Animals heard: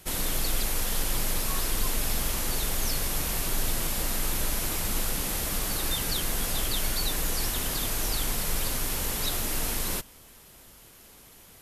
Yellow-fronted Canary